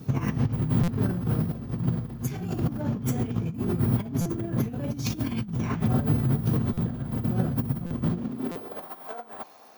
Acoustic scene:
bus